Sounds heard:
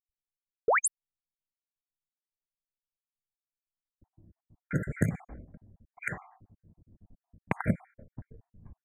telephone, alarm